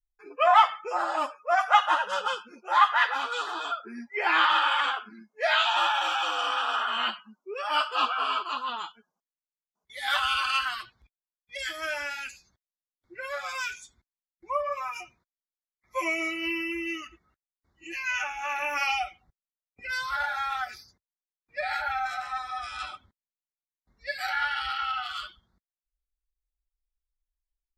A desperate or crazy man yells with joy. Originally made for a castaway finding food
Yes, Male, Cheer